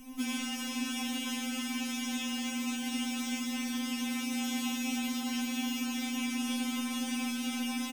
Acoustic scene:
kitchen